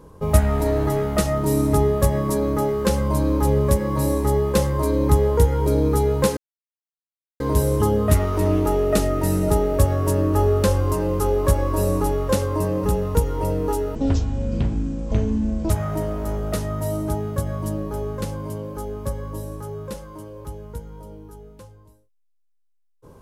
An unused music/drum/keys loop....very cool